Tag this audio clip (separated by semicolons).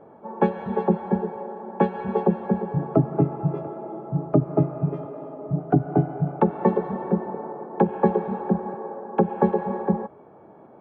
ambience; atmospheric; calm; chillout; chillwave; distance; electronica; euphoric; far; melodic; pad; polyphonic; soft; spacey; warm